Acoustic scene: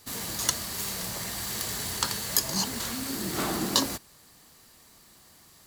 restaurant